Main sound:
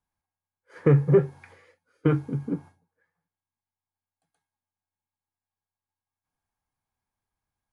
laughter